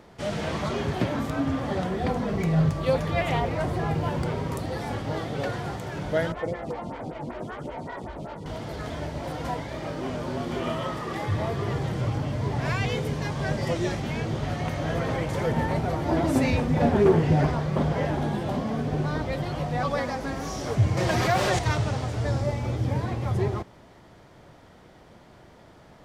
Amusement Park (Ambience)
Six Flags México ambience.
crowd, ambience, field-recording, games, outdoor, mechanical